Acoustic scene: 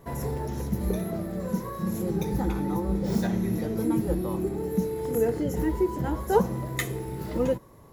crowded indoor